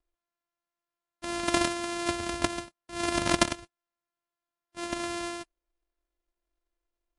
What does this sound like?
Turning pages / Pasando páginas
Some takes on page turning. Recorded with a big diaphragm mic and a cheap pre.
Algunas tomas pasando páginas de un libro. Grabadas con un micrófono de gran diafragma y un previo barato :)
book, libro, page, pages, pagina, paginas, papel, paper, turn, turning